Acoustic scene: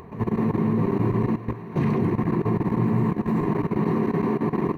car